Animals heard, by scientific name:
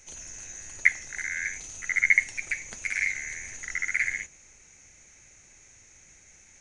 Pithecopus azureus